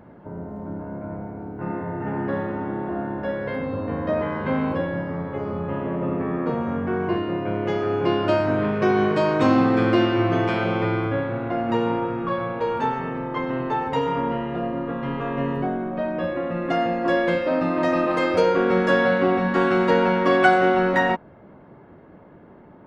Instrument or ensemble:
solo piano